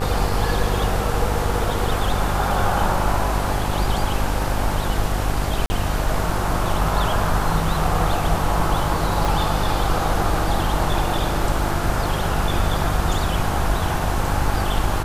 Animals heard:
Black-throated Blue Warbler, Red-eyed Vireo